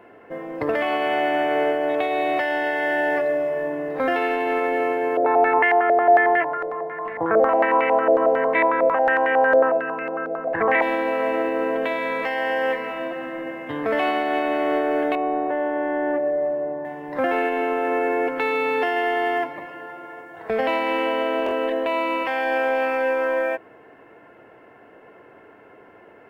Ambient Lo-Fi guitar chords
Some ambient guitar chords.
Recorded with a PRS SE 245 guitar and Peavey Vypyr 15 amp on to an ipod touch.
Chords are:
Am
D
A D shape chord at the 5th fret.
Enjoy!
vintage, PRS, guitar, ambient, soft, calm, crackly, chords